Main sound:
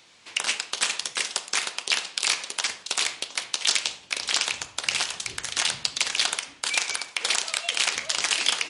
clapping